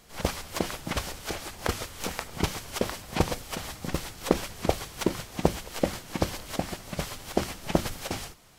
carpet 10c startassneakers run
Running on carpet: low sneakers. Recorded with a ZOOM H2 in a basement of a house, normalized with Audacity.
footstep, steps, footsteps